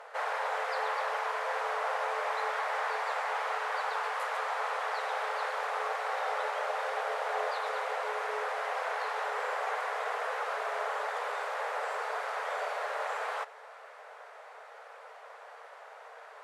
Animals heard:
American Goldfinch